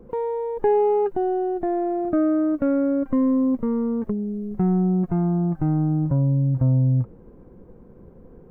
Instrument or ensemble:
electric guitar